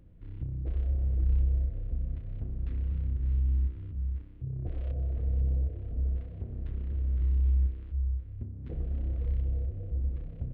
The Plan
This creation is sound background for a scene, it works great with genres such a spy or crime drama. Leaves of feeling of something going down or about to, a plan in the making.
heist, plan, sound-composer